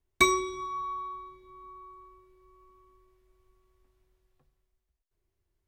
Michelsonne 66 Gb3 f
multisample pack of a collection piano toy from the 50's (MICHELSONNE)
piano, collection, michelsonne, toy